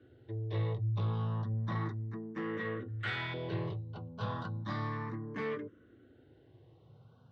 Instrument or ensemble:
acoustic guitar